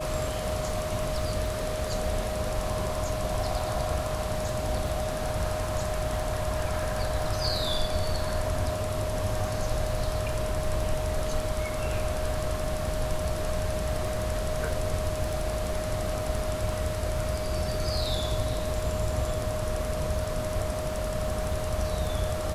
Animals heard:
American Goldfinch, Red-winged Blackbird, unidentified bird